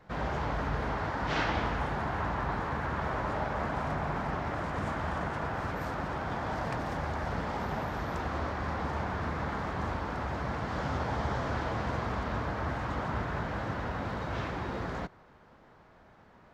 BUZZ TRACKTWESTMINSTER GARDENS 1
Ok so most of these tracks in this pack have either been recorded whilst I have been on set so the names are reflective of the time and character location of the film it was originally recorded for.
Recorded with a Sennheiser MKH 416T, SQN 4s Series IVe Mixer and Tascam DR-680 PCM Recorder.